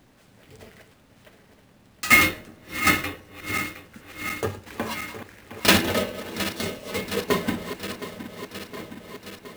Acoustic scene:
kitchen